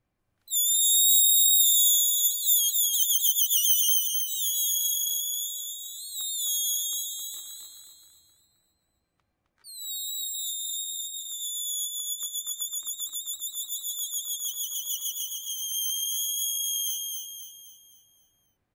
sh Squeaky Balloon Air Out Multiple
The sound of air being released from a balloon, slowly, making the characteristic comical squeaking sound. Several takes. Schoeps CMC641 microphone, Sound Devices 442 mixer, Edirol R4-Pro hard disk recorder.